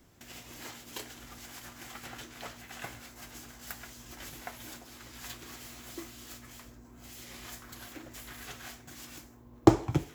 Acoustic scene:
kitchen